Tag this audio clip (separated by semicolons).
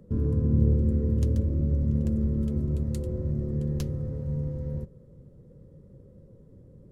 ambient; drone; eerie; evolving